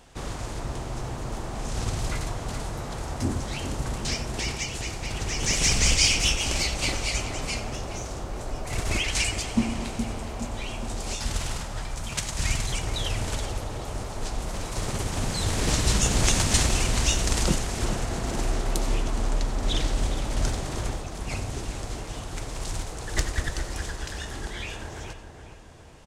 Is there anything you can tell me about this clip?
Slightly abstract ambience of birds flying, wings flapping.